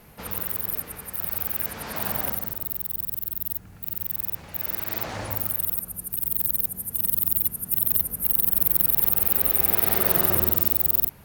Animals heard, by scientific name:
Bicolorana bicolor